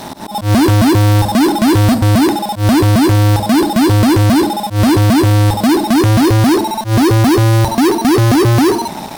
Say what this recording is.
GAMEBOY ATTACK FILL
112-bpm, 8-bit, arcade, bit, coco-jammmin, digital, EDM, electronic, fill, gameboy, lazer, lo-fi, moombahton, retro, synth, vintage